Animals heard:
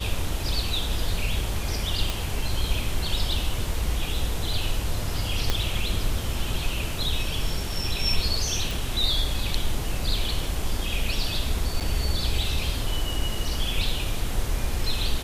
Black-throated Green Warbler, Red-eyed Vireo, Song Sparrow